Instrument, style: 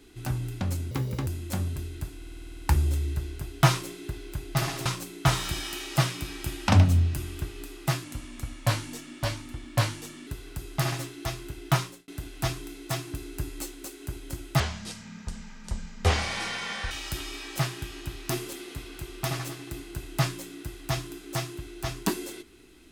drum kit, latin